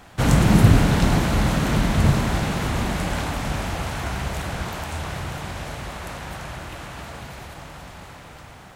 Thunder September 2009 2
Nothing special, just my usual habit of trying to grab a piece of audio from every thunderstorm that comes my way. Interesting how each storm sounds different. The sounds of parrots and other birds can be heard as the thunder storm rolls in. Recording chain: Rode NT4 stereo mic in Rode Blimp - Edirol R44 (digital recorder).
nature, field-recording, thunder, bang, atmosphere, weather, rain, boom, storm